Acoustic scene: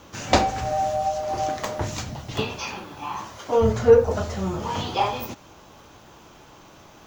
elevator